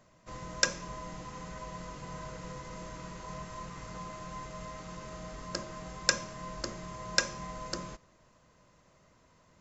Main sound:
valve